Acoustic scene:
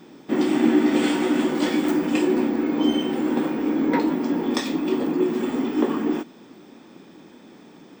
park